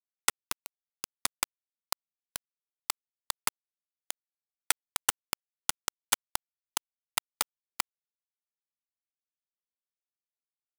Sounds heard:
typewriter, typing, domestic sounds and home sounds